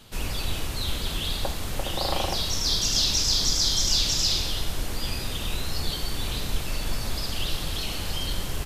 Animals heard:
Black-throated Green Warbler, Eastern Wood pewee, Hairy Woodpecker, Ovenbird, Red-eyed Vireo, Scarlet Tanager